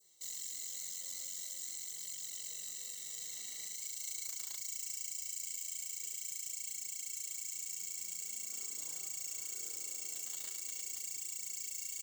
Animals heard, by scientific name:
Mecopoda elongata